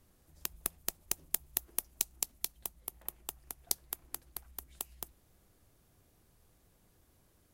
Here are the sounds recorded from various objects.
france, lapoterie, mysounds, rennes